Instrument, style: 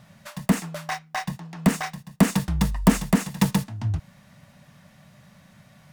drum kit, funk